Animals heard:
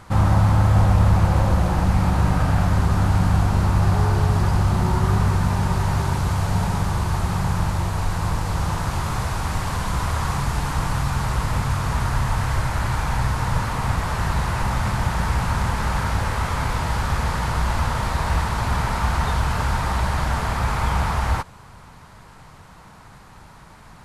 unidentified bird